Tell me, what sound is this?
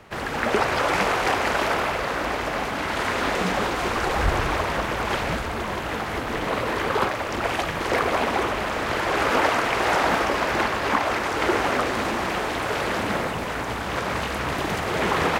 Water in Qawra, Malta
Recording of waves getting into cracks of a rocky shore at the the Mediterranean Sea, taken in Qawra, Malta (26.11.2018).
sea, seaside, shore, rocks, malta, waves, water